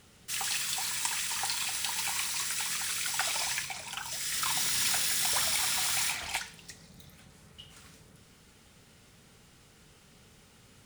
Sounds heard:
running water